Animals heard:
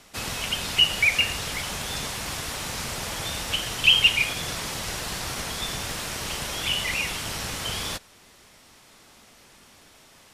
Common Bulbul